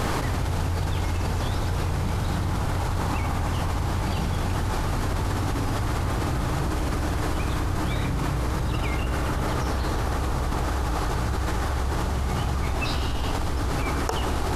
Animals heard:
Gray Catbird, Red-winged Blackbird